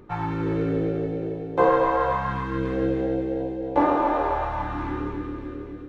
bassline synth 110bpm-08
bassline synth 110bpm
110bpm, bass, bassline, beat, club, dance, electro, electronic, hard, house, loop, progression, rave, synth, techno, trance